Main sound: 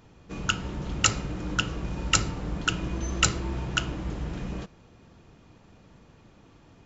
valve